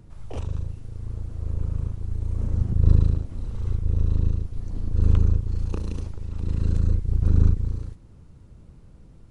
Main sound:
cat meow